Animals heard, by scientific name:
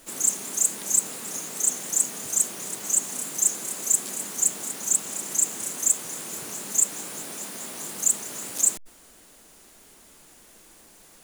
Poecilimon thoracicus